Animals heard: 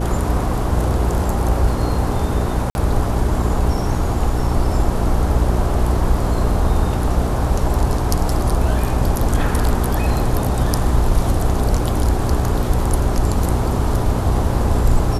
Black-capped Chickadee, Brown Creeper, Yellow-bellied Sapsucker